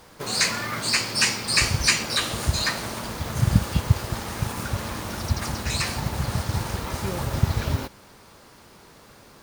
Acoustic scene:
park